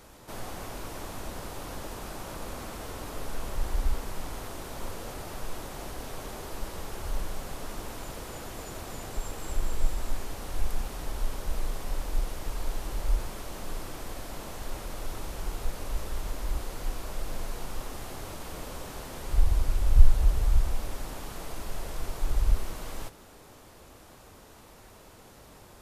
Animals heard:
Golden-crowned Kinglet